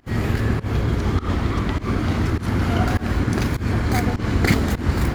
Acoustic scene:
park